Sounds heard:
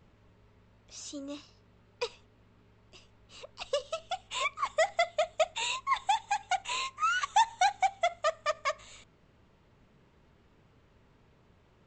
laughter, human voice